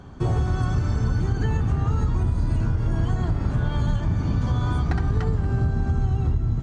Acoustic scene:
car